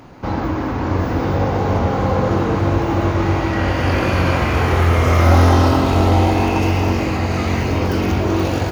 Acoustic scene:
street